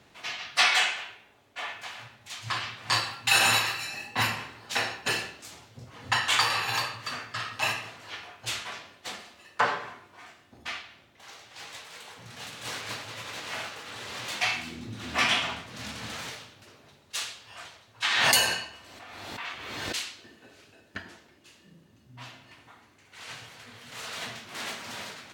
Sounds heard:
cutlery dishes